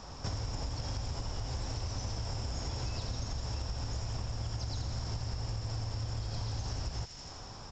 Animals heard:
American Goldfinch, Black-capped Chickadee